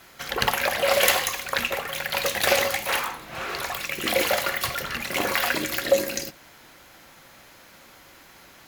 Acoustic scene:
restroom